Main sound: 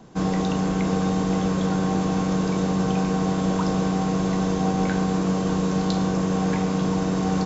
pump